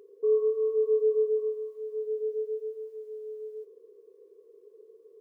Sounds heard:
chink and clink, glass